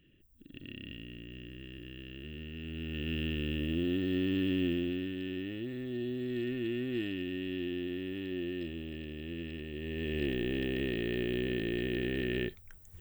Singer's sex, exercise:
male, arpeggios